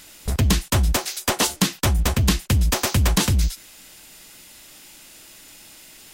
Breaks Energy Beat 01
big beat, dance, funk, breaks
beat, big, breaks, dance, funk